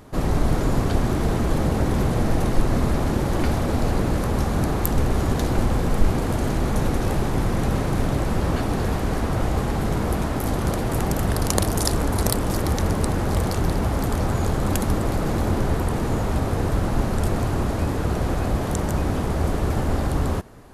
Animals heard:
Brown Creeper